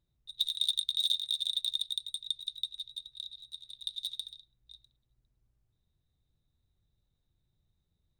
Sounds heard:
bell